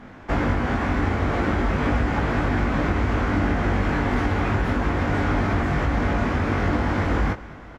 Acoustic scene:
subway station